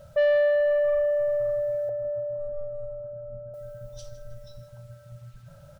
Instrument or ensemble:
strumstick